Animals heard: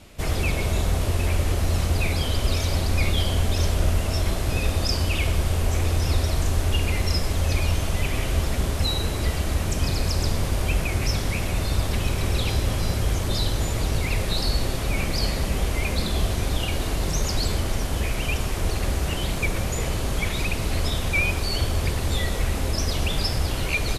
American Goldfinch, Gray Catbird